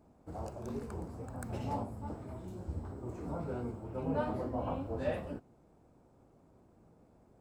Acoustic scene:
crowded indoor